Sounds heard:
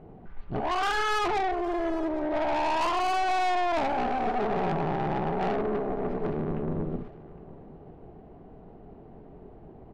growling, cat, domestic animals and pets, animal